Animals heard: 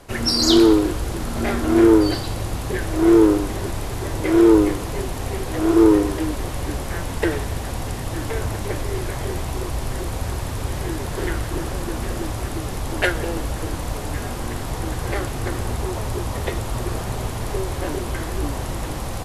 Gray Catbird